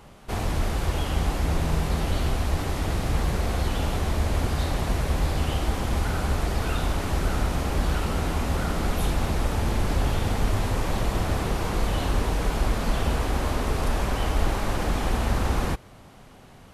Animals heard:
Red-eyed Vireo